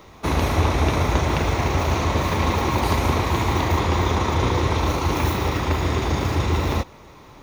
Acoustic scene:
street